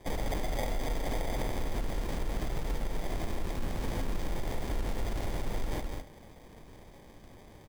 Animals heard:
Ovenbird